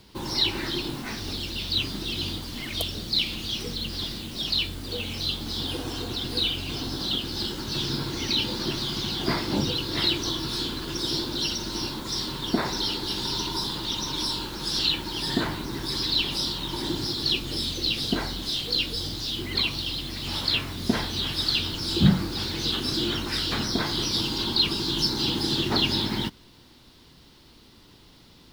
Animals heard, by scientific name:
Bradyporus dasypus